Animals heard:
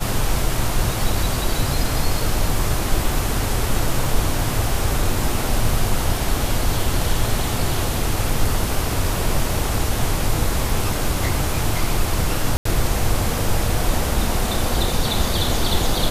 Ovenbird, Yellow-rumped Warbler